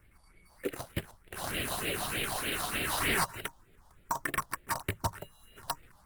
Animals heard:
Black-throated Green Warbler